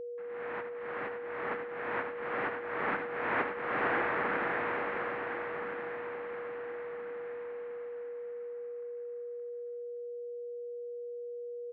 Noise Riser
effect, fx, riser, rising, sound-effect, sweep, sweeper, sweeping